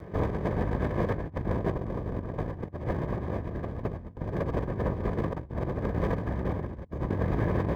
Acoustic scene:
car